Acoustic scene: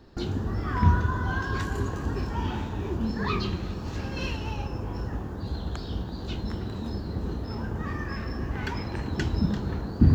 residential area